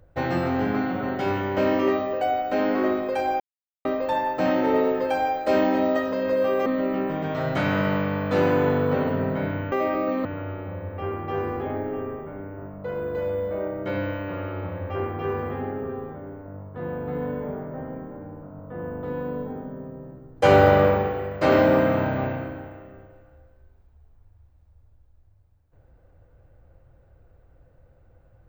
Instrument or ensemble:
solo piano